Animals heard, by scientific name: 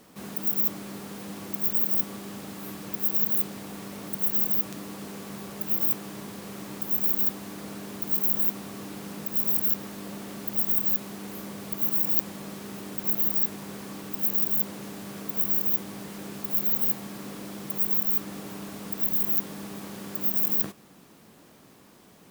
Ephippigerida areolaria